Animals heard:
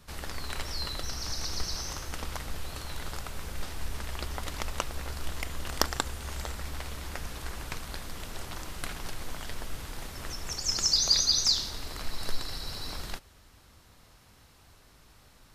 Black-throated Blue Warbler, Blackburnian Warbler, Chestnut-sided Warbler, Eastern Wood pewee, Pine Warbler